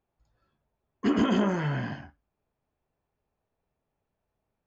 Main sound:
throat clearing